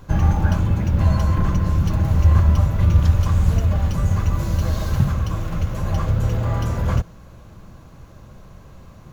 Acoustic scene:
car